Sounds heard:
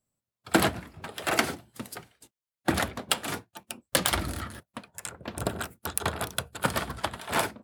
thump and thud